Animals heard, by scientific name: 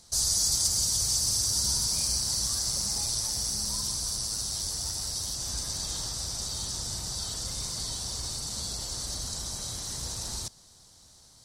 Neotibicen pruinosus